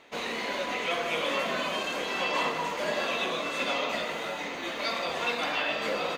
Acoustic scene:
cafe